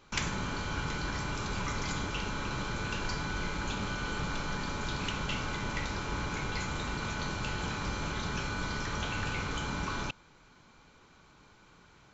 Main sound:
pump